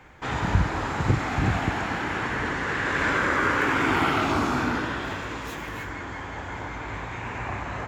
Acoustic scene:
street